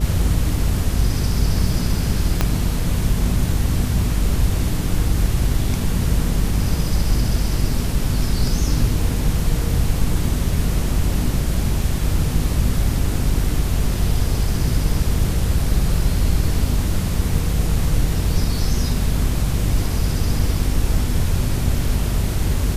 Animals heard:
Dark-eyed Junco, Magnolia Warbler, Yellow-rumped Warbler